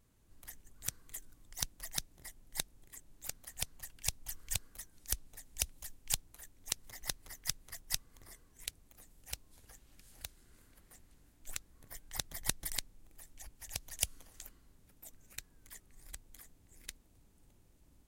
Recorded with: Zoom H6 (XY Capsule)
Asmr of a scissor being opened and closed with high gain.